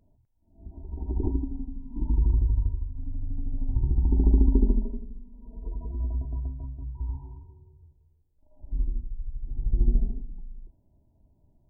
Lion Growling, Roaring and Breathing. Good Sound.
Echos, Growl, Growling, Growls, Lion, Lion-Breathing, Lion-Growling, Lion-of-Judah, Lion-Roaring, Roar, Tiger